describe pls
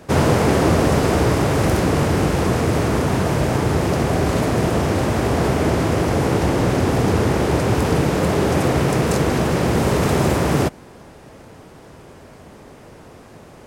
Wind gusts in city park
Winter winds gust through a city park along with occasional bird song and leaf rustle.
Recorded with an ORTF setup Neumann KM184 pair and a Sound Devices MixPre-6 II